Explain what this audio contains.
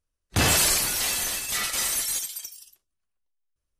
Sound of breaking window glass.
glass, breaking, window